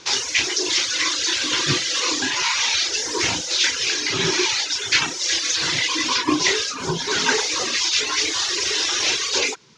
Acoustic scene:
restroom